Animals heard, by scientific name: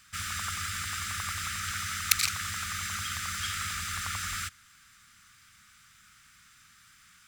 Poecilimon tessellatus